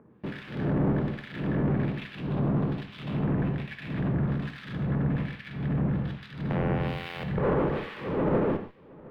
Digitally stretched synthesised phrase transformed into series of explosion-like and rattling sounds. Created with speach synth, sampler and reverberator.